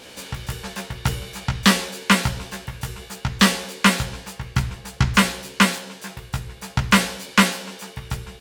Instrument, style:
drum kit, rock